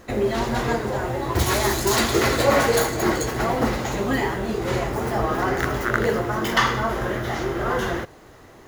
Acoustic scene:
cafe